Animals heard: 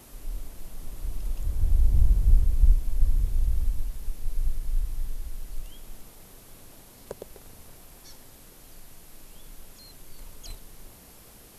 Hawaii Amakihi, House Finch, Warbling White-eye